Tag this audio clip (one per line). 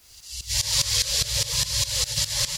dune
pour
walk
movement
scrabble
move
sand
motion